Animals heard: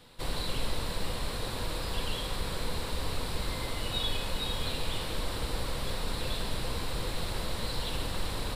Hermit Thrush, Red-eyed Vireo